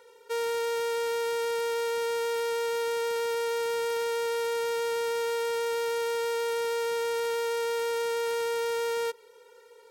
Transistor Organ Violin - A#4
Sample of an old combo organ set to its "Violin" setting.
Recorded with a DI-Box and a RME Babyface using Cubase.
Have fun!
strings, combo-organ, raw, analogue, 70s, sample, electronic-organ, vibrato, vintage, electric-organ, transistor-organ, string-emulation, analog